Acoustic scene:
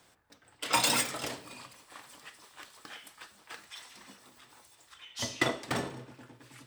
kitchen